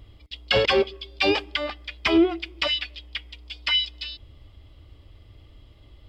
Funk guitar in E 1 bar 114b
Funky guitar loop 114bpm